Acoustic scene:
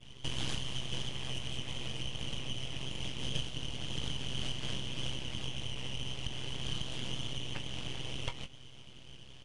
residential area